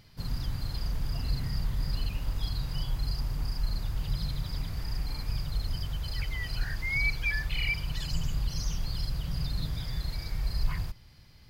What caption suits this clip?
2019-05-20 crickets bird song1
birds, field-recording, birdsong